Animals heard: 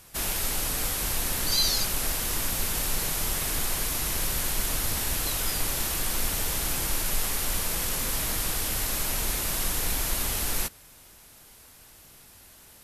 Hawaii Amakihi